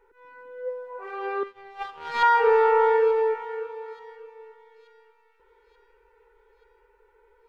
An effected trumpet.
fx, trumpet